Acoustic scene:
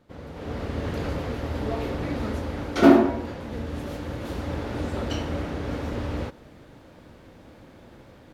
restaurant